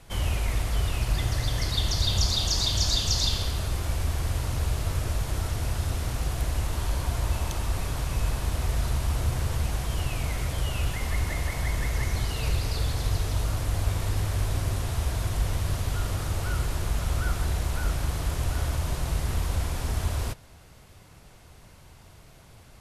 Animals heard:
American Crow, Northern Cardinal, Ovenbird